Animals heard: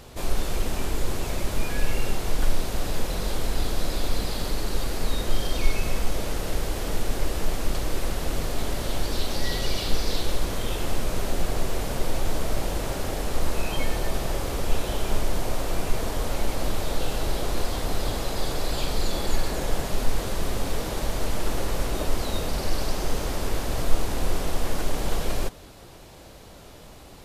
Black-and-white Warbler, Black-throated Blue Warbler, Ovenbird, Pine Warbler, Red-eyed Vireo, Wood Thrush